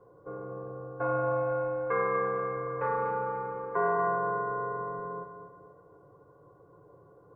Westminster Chimes Full
Here you go. Use this with the "12 Noon Hour Bell Strike" file also in this pack, to re-create Big Ben in London England. Hope you enjoy.